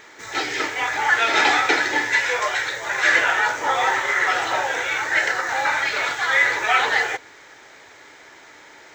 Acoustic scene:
crowded indoor